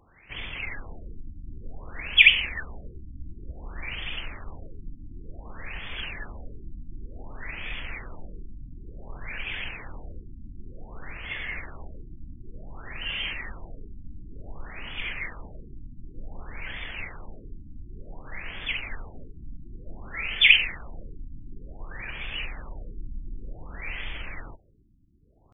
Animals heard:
Black-throated Blue Warbler, Chestnut-sided Warbler, Eastern Wood pewee, Ovenbird, Red-eyed Vireo, Wood Thrush